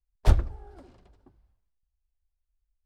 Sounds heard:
car, vehicle, motor vehicle (road)